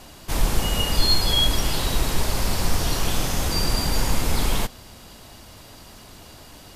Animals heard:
Black-throated Blue Warbler, Black-throated Green Warbler, Hermit Thrush, Red-eyed Vireo